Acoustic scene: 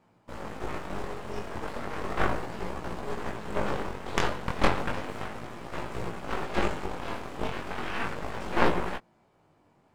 cafe